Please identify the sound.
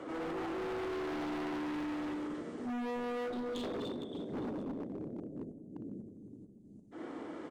Sub Sul FONDO
Submarine touching bottom of the ocean. Something slow heavy and metallic sit in its final position, creaks, metal stress, muffled sound.
bottom, metallic, muffled, ocean-heavy, touching